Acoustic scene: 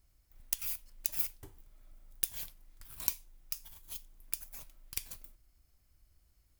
kitchen